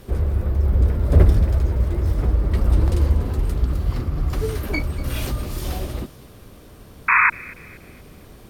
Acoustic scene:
bus